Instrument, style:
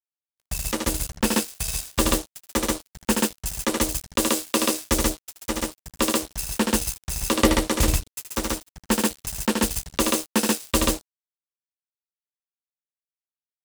drum kit, neworleans